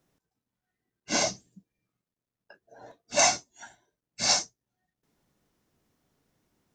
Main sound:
sniff